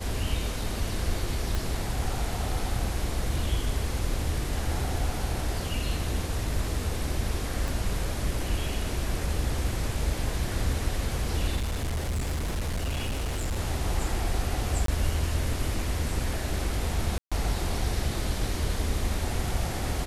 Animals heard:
Red-eyed Vireo, Tufted Titmouse